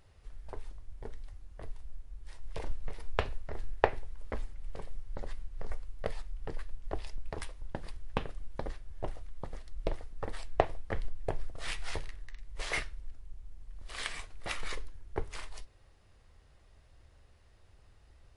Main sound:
footsteps